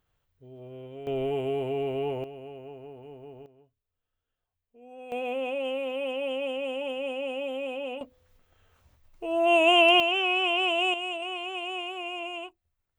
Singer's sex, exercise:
male, long tones